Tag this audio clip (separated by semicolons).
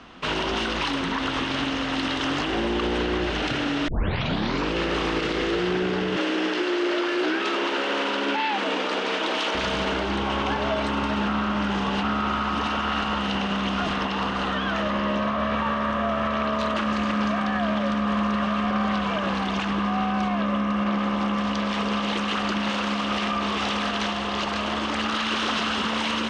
seashore; tunisia; beach